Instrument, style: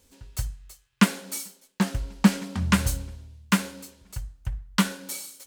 drum kit, soul